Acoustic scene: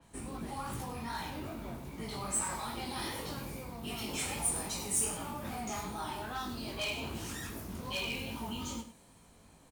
subway